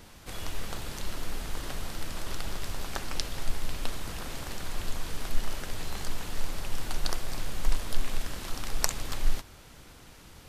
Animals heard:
Hermit Thrush